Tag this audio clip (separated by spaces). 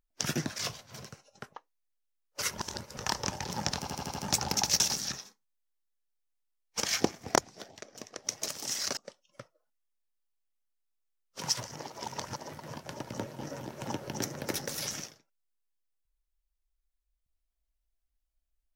item plastic rolling